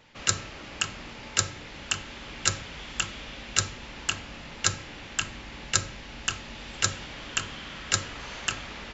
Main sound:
valve